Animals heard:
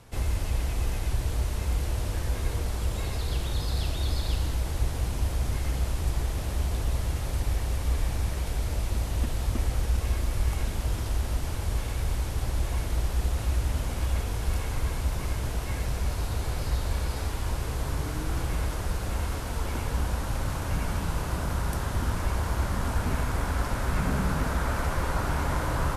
Common Yellowthroat, White-breasted Nuthatch